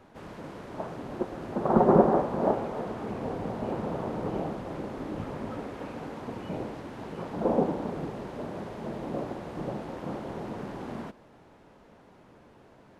distant rumbling
distant thunder rumble in colorado